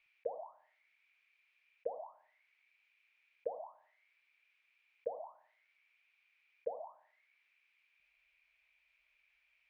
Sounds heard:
drip, liquid